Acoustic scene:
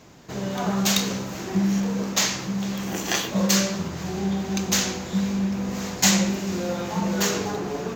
restaurant